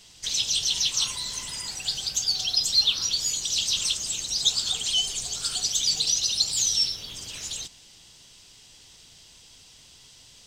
morning birds
Birds singing at sunrise on a hill near Forlì in Italy recorded by Massimo Portolani
birds, singing